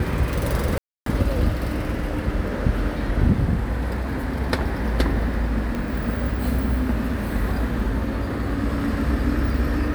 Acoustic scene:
street